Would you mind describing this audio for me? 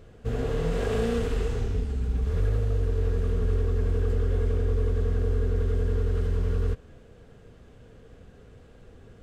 Maserati Exhaust all
automobile, car, engine, ignition, sports, vehicle